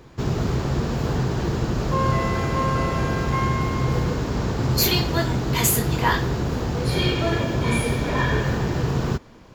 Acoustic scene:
subway